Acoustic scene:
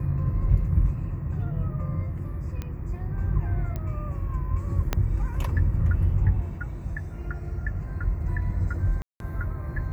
car